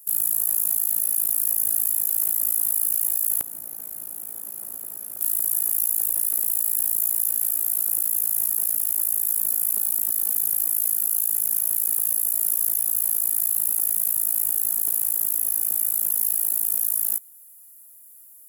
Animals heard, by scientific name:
Bradyporus oniscus